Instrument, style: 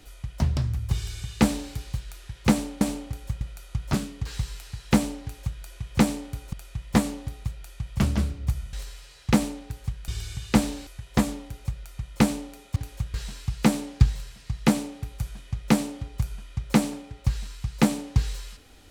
drum kit, rock